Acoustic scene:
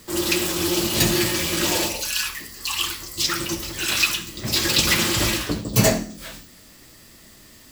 kitchen